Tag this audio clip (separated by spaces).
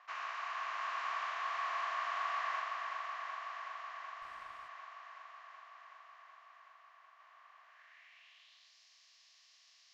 ZoomH2 Panner Slight Fader Effect Sweep